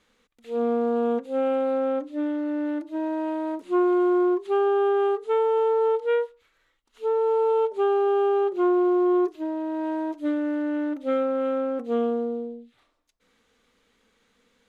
Sax Alto - A# Major
Part of the Good-sounds dataset of monophonic instrumental sounds.
instrument::sax_alto
note::A#
good-sounds-id::6805
mode::major
alto, AsharpMajor, good-sounds, neumann-U87, sax, scale